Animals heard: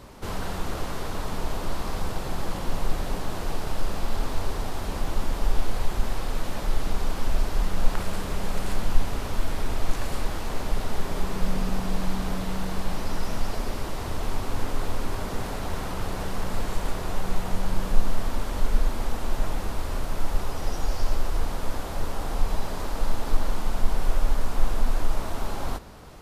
Chestnut-sided Warbler